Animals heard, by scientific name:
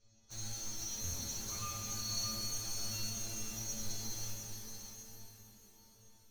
Boana albomarginata